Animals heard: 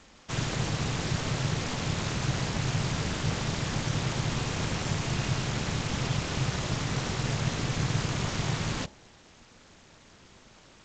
Red-breasted Nuthatch